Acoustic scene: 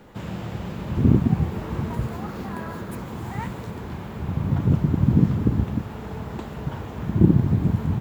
residential area